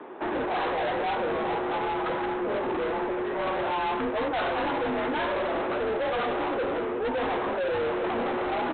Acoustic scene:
crowded indoor